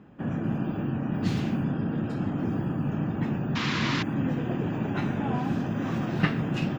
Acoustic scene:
bus